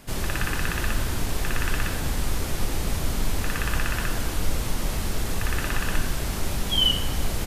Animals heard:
Downy Woodpecker, Hermit Thrush